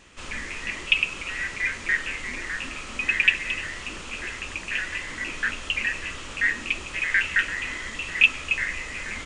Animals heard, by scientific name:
Boana bischoffi, Leptodactylus latrans, Sphaenorhynchus surdus